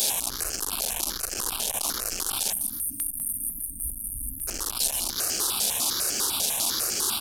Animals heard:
House Wren